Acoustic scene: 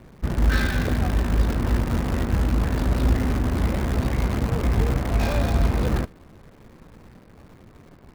street